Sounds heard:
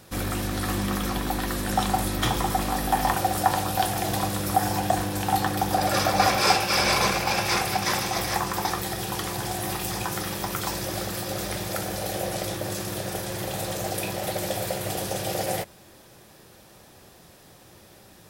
coffee machine, microwave, running water